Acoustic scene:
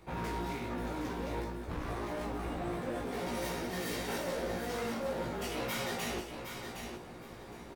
cafe